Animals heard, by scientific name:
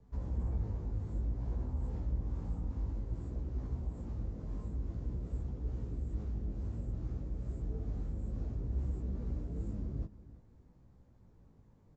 Cicadatra atra